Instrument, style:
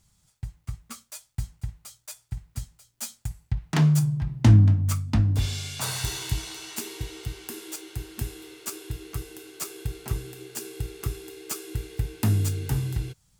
drum kit, latin